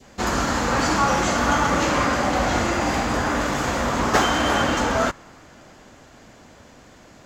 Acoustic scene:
subway station